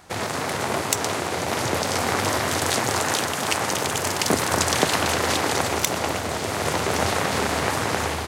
20091216.coming.back
Squeaking door opens, then I walk under heavy rain. Mostly noise of drops falling on umbrella, clicks of a lighter. Shure WL183 capsules, Fel preamp, Olympus LS10 recorder. Registered during the filming of the documentary 'El caracol y el laberinto' (The Snail and the labyrinth), directed by Wilson Osorio for Minimal Films